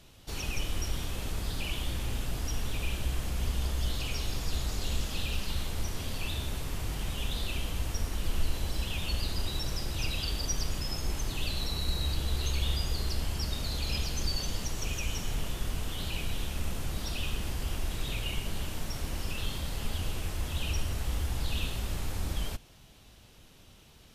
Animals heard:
Blackburnian Warbler, Ovenbird, Red-eyed Vireo, Winter Wren